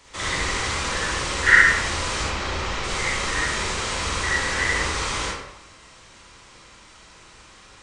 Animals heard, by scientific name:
Boana bischoffi